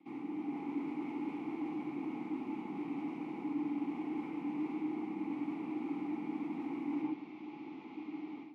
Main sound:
fan